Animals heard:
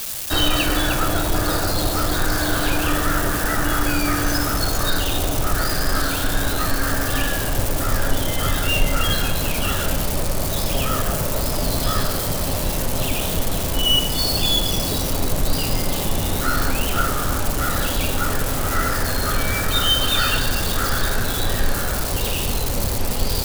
American Crow, Black-throated Blue Warbler, Eastern Wood pewee, Hermit Thrush, Ovenbird, Red-eyed Vireo